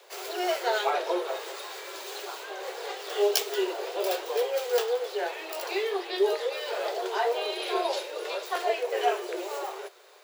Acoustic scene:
park